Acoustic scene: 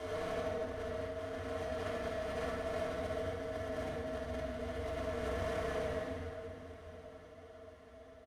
restroom